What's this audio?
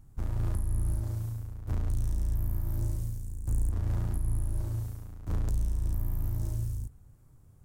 Bass sci-fi sound, spaceship.
abstract, Bass, electric, future, fx, sci-fi, sfx, sound, sounddesign, soundeffect, spaceship